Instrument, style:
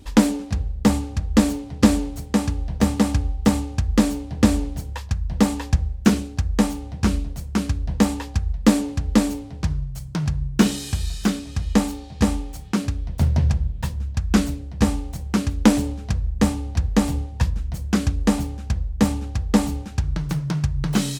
drum kit, jazz